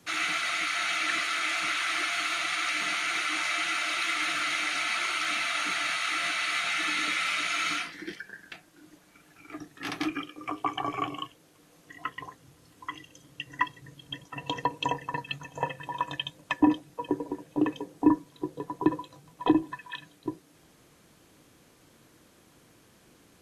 Sink sound record20151219011754
sounds of metal sink. Recorded with Jiayu G4 for my film school projects. Location - Russia.
sink, drain, water